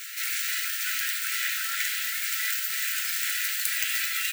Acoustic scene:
restaurant